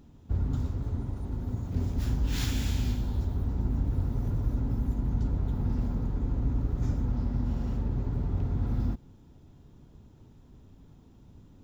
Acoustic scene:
bus